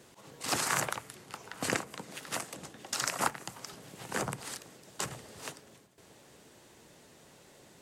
pisar monton papeles
step, paper